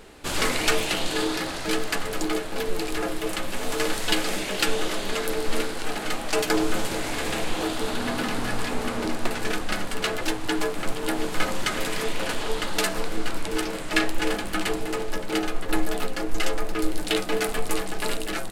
rain through rainwater down pipe. Tbilisi, Georgia Tascam DR-40x
water, city, ambient, pipe, rain, down-pipe, field-recording, rainwater